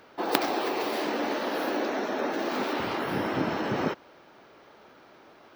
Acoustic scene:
residential area